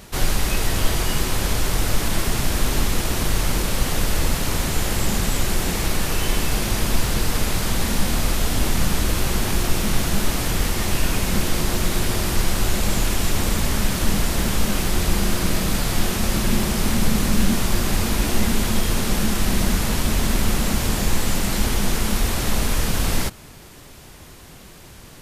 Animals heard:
Blackburnian Warbler, Dark-eyed Junco, Hermit Thrush, Swainson's Thrush